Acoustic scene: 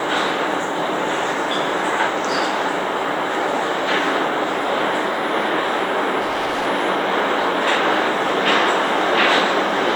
elevator